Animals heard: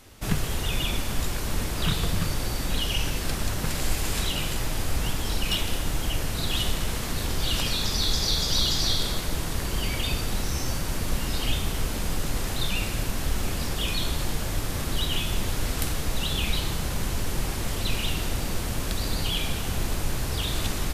Black-throated Green Warbler, Ovenbird, Red-eyed Vireo